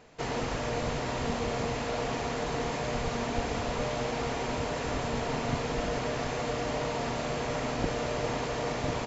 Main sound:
fan